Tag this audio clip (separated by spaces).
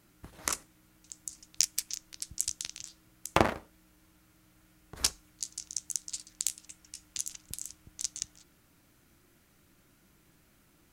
game rolling die dice roll board